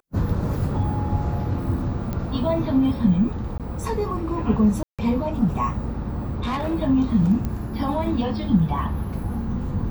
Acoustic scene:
bus